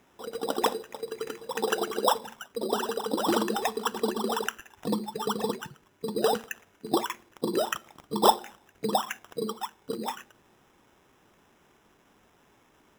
Water Bubbles 03
bubbles, splashing, straw